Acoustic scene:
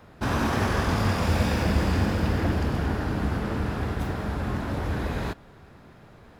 street